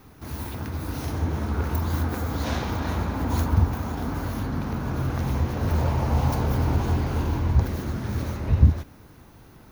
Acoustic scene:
street